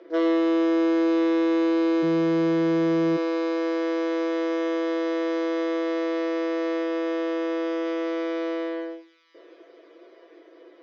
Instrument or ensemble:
tenor saxophone